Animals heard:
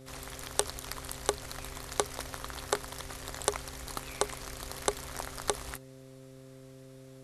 Veery